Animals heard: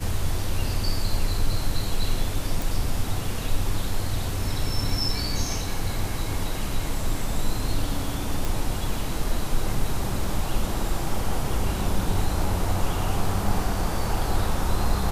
Black-throated Green Warbler, Eastern Wood pewee, Unknown, White-breasted Nuthatch